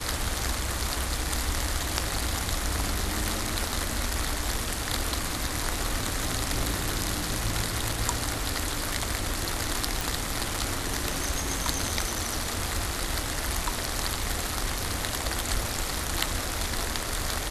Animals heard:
Downy Woodpecker